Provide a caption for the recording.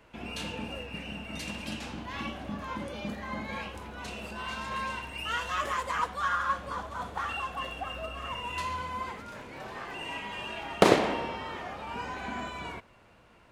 Protests in Chile 2019. The police arrive and the protesters calm down 02
Protests in Chile 2019. The police arrive and the protesters calm down, then face each other slightly 02
2019, arrive, Chile, down, face, other, police, protesters, slightly, The, then